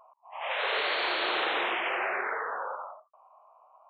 Synthetic sound.
Made in Coagula.